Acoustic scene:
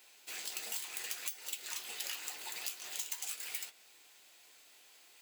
kitchen